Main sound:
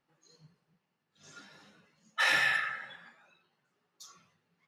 sigh